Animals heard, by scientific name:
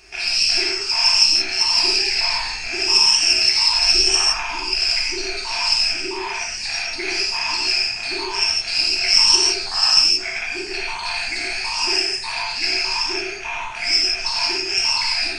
Boana raniceps, Dendropsophus minutus, Leptodactylus labyrinthicus, Phyllomedusa sauvagii, Pithecopus azureus, Scinax fuscovarius